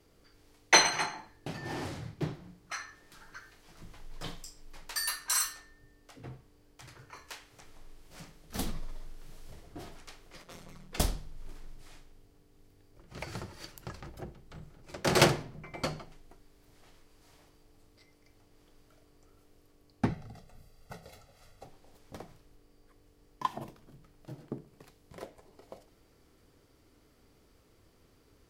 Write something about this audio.
STE-010 cooking espresso
preparing a brikka espresso cooker and putting it on an electric stove. moving around in the kitchen, taking a porcelain cup from the board, putting it on the toaster for pre-heating. recorded with zoom h2. no postproduction.
coffee, cooker, water, kitchen, dripping, preparation